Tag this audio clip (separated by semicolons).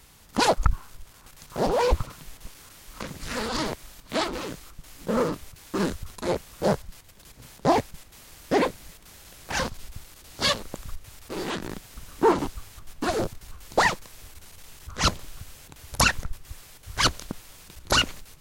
zip; zipper; zipping